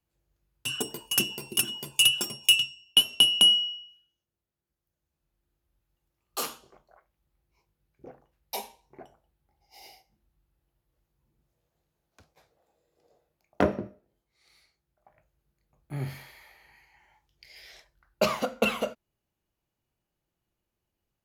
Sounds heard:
cutlery dishes